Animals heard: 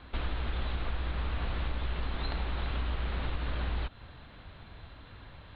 Ovenbird, Yellow-bellied Flycatcher